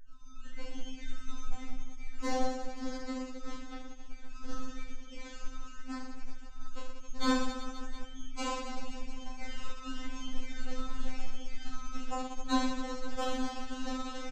wax 1 mono
Variation 1. Recording of a woman waxing her legs. Multiple actions were recorded. RODE NTG-2 microphone
wax, hair, legs, dry, waxed